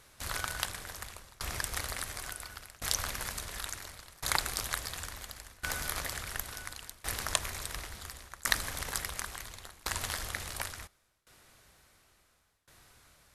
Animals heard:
Blue Jay